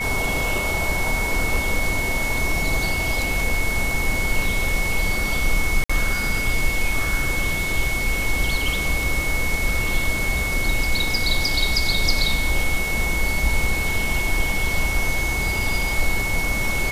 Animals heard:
American Crow, Black-throated Green Warbler, Ovenbird, Red-eyed Vireo